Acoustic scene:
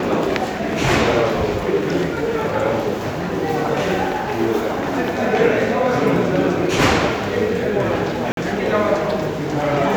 crowded indoor